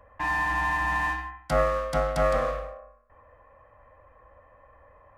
A Banana Peeling its soul.